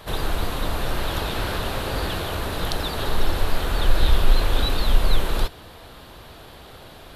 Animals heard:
Eurasian Skylark